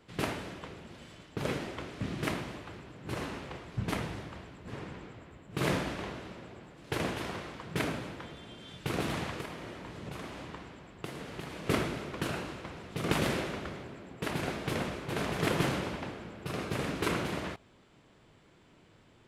ITs a sample of people celebrating Diwali but bursting crackers, but it can get away as a GunShot sound....Recorded using a Zoom H4N.